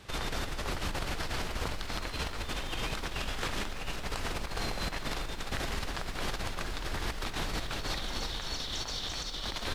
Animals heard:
Black-capped Chickadee, Ovenbird, Scarlet Tanager